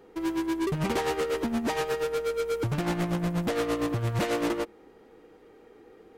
piano+synth2
July 19, 2019. Audacity + Arturia Minibrute + Yamaha Clavinova. With a weird filter and a cool vibe. Enjoy.
analog, clavinova, funny, yamaha, piano, arturia, synthesizer, minibrute, loop, fun, digital, electronic